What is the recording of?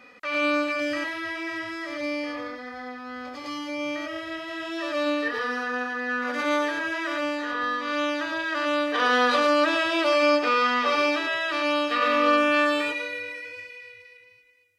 fiddle melody 04
yet more fiddle
field-recording, fiddle, melody